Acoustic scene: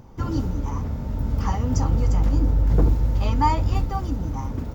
bus